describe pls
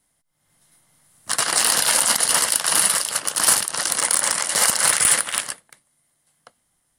Plastic bag sqeezed
A plastic bag is sqeezed by hand
Plastic, sqeezed, bag, sqeeze, hand